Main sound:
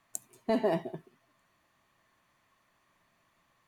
laughter